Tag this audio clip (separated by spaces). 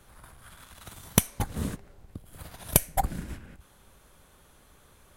saw cutting sawing